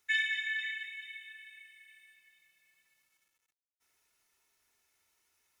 Sound of an idea coming to you